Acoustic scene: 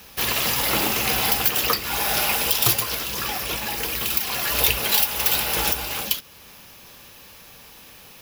kitchen